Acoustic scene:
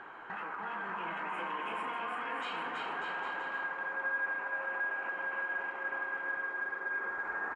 subway station